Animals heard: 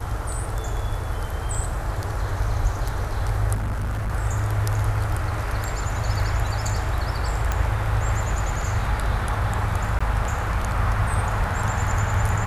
Black-capped Chickadee, Common Yellowthroat, Northern Cardinal, Song Sparrow